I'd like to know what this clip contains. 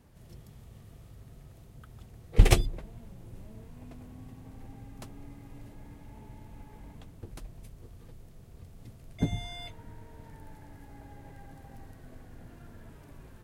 auto - takakontti - avaus ja sulkeminen sisalta ja ulkoa - car - back trunk - opening and closing interior and exterior electronic mechanism
Auton takakontin avaus sisältä ja ulkoa, paikka: Riihimaki - Suomi aika: talvi 2016 car backtrunk opening and closing inside and outside, place: Riihimaki - Finland Date: winter 2016
car, close, exterior, field-recording, interior, open, trunk